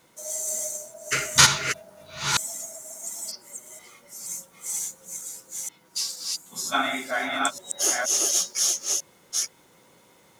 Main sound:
sniff